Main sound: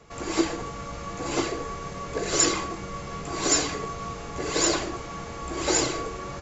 slide rail